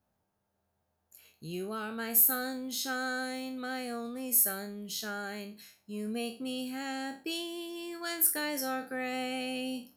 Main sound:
sigh